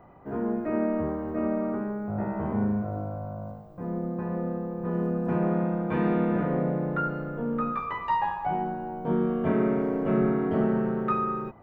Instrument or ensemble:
solo piano